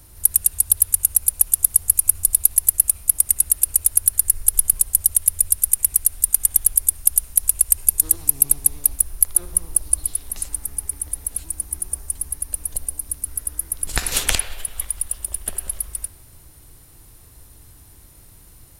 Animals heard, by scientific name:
Decticus albifrons